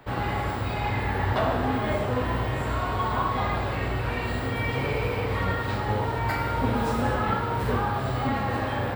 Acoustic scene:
cafe